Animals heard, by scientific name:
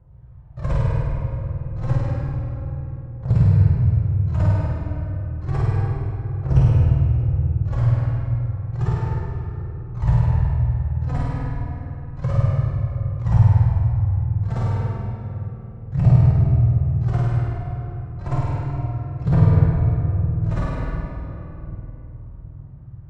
Pholidoptera transsylvanica